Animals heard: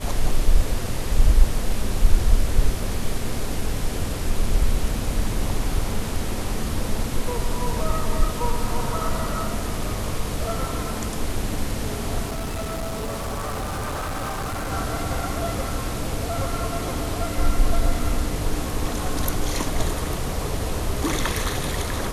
Canada Goose